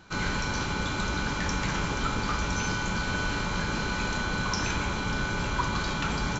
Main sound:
pump